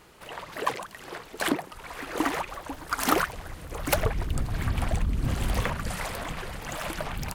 Maziarnia Lake - waves and wind - Zoom H2n
Artificial Maziarnia Lake in Poland. Sound of waves reaching the shore, with strong wind.